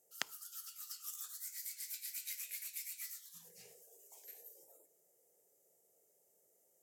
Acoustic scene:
restroom